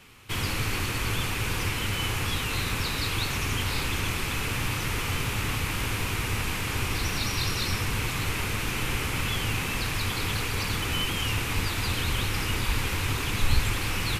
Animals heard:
MacGillivray's Warbler, Mountain Chickadee, Yellow-rumped Warbler